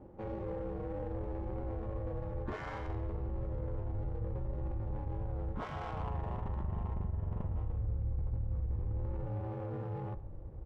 This is a digital field recording of my bulldogge barking. It was edited with GRM tools, creating a warp effect.
bark, bulldog, bulldogge, dog, GRM, GRM-tools, warp